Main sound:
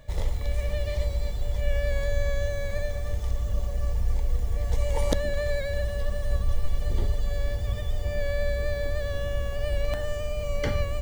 mosquito